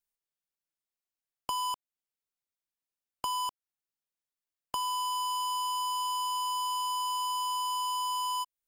A sound similar to a flatline. Tones and silence generated in Audacity.